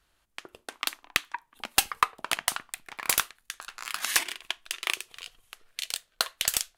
beer can destroy
beer can crumpling. Recorded with zoom h4n internal mic
beer, can, destroy, garbage, rubbish